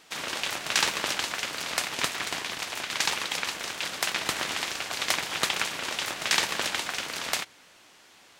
This really starts to sound not like rain at all. you here the sharp transients of the original file very prominent in here, but i like it anyway and think this sounds interesting. maybe with (a lot) imagination this could be rain hitting some hard ground like stone or plastic or something.
It´s basically a short loop of the original file with some effects and equing. You can loop this easily without having unwanted noise or anything if it might be too short.